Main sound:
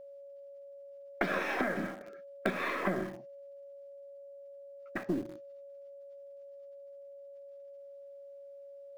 cough